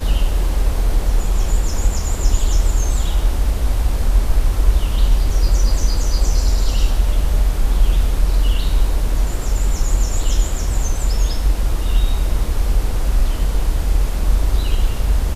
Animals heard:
Black-and-white Warbler, Nashville Warbler, Red-eyed Vireo